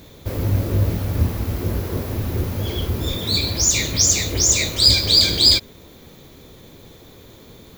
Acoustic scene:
park